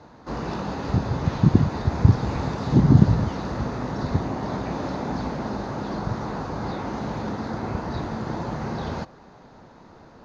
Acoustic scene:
park